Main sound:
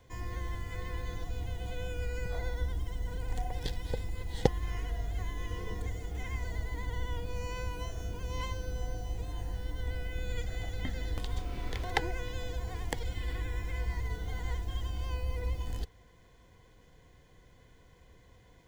mosquito